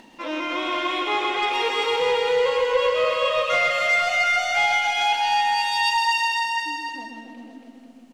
Baroque Phrases on Violin. Improvising on a Whole G Major Scale while Ornamenting.